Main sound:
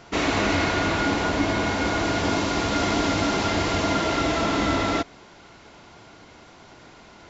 fan